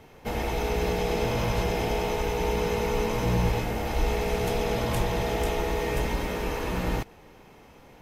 Stripped Gears in VAV Box
The beautiful sounds of office life.
This is the sound of "stripped gears in a VAV box," as described by building management. Something in our supply room ceiling related to the HVAC system, apparently. Serves a dual-purpose as a psychological experiment on the human tolerances for audio distress.
Before identification, it was variously imagined to be: a giant pencil sharpener, close to our location but in another dimension; or the ghosts of a bunch of street mobsters still having their last shootout.